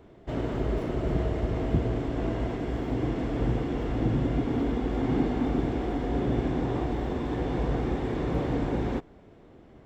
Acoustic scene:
subway